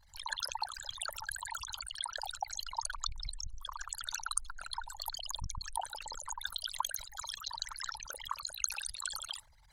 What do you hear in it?
A nice sounding stream found high up in the Goat Rocks Wilderness in Washington. It was flowing from a small patch of snow.Recorded with Zoom H4 on-board mics.